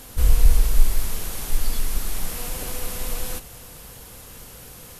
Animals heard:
Hawaii Amakihi